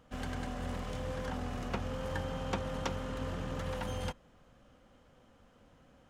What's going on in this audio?
excavator MF 860 exterior engine digging in the ground metallic hits close with engine mono
This sound effect was recorded with high quality sound equipment and comes from a sound library called Excavator MF 860 which is pack of 83 high quality audio files with a total length of 145 minutes. In this library you'll find various engine sounds recorded onboard and from exterior perspectives, along with foley and other sound effects like digging.
car, clunk, construction, dig, digger, drive, driving, effect, engine, excavator, exterior, gas, grass, ground, heavy, machine, machinery, mechanical, mf, pushing, sound, vehicle